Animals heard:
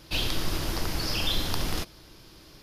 Red-eyed Vireo